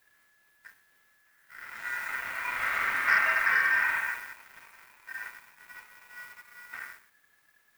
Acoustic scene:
elevator